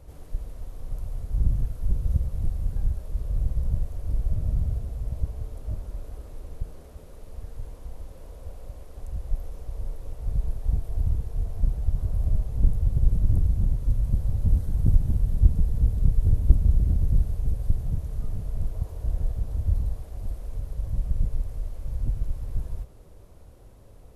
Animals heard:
Canada Goose